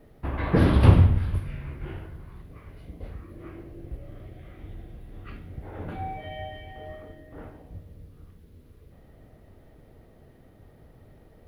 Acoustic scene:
elevator